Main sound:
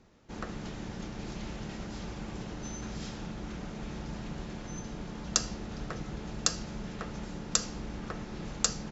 valve